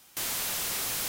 Sweep Sough Swoosh Swish
It´s a little Swoosh created with Audacity. White swoosh. Like in TV-Shows. Maybe it can be used in horror-things.
fail, failure, horror, slender, sough, sweep, swish, swoosh, tv